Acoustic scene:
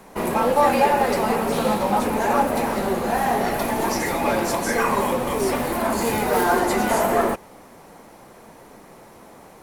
subway station